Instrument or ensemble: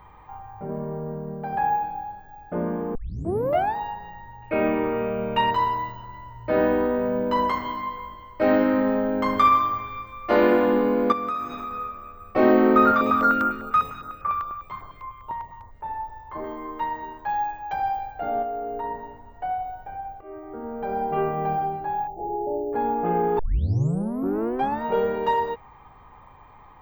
solo piano